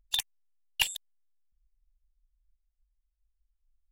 UIClick Button press.Click With High Tone 1 x2 EM
Button click sounds.
UI, beep, beeping, bleep, button, cinematic, click, computer, digital, effect, effects, enter, film, future, fx, game, input, interface, machine, movie, press, sci-fi, sfx, signal, sound, sound-design, sounddesign, tap, typing, user-interface